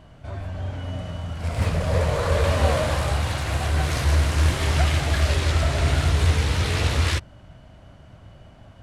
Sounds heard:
truck, motor vehicle (road), vehicle